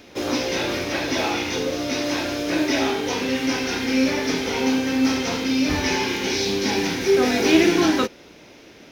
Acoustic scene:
restaurant